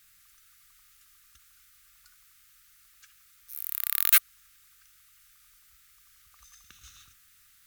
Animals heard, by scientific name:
Poecilimon obesus